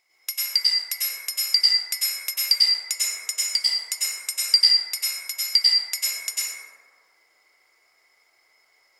This is a Bellish sound I created with two glasses at my home.